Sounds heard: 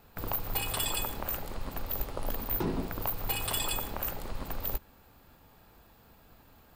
mechanisms